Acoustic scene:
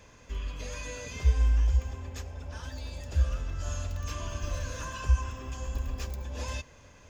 car